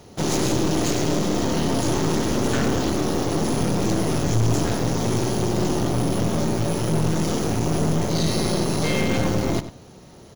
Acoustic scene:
elevator